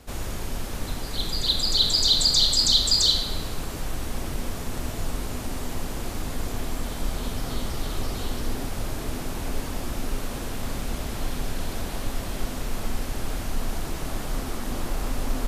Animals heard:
Golden-crowned Kinglet, Ovenbird